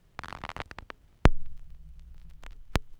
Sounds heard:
crackle